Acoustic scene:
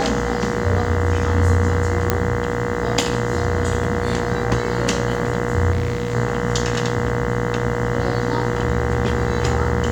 cafe